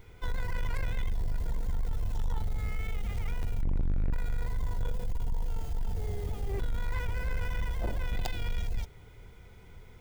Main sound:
mosquito